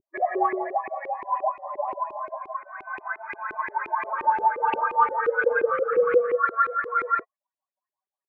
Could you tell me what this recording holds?
Deep Space
Long, anguishing, hypnotic sound from very deep outer space. Sample generated via computer synthesis.
Alien, Effect, FX, Game-Creation, Outer, Outer-Space, Scary, Space, Stars, Starship, Warp